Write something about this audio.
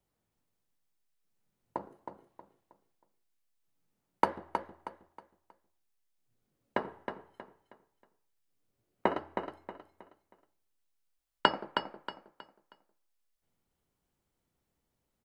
Two different ceramic plates being set on a wooden table. Recorded with H4N Pro.